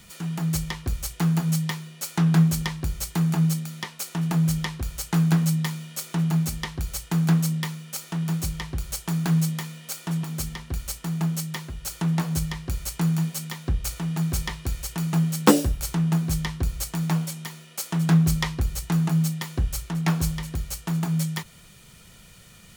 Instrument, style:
drum kit, afrocuban